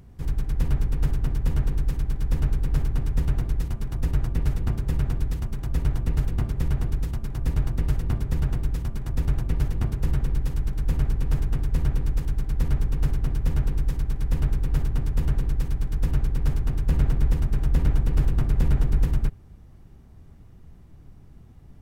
Music made 100% on LMMS Studio. Instruments: Tom, brushes and bassdrum acoustic.